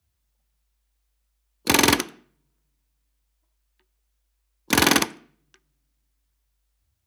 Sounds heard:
tools